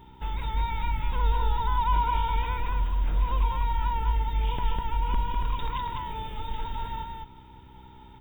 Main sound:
mosquito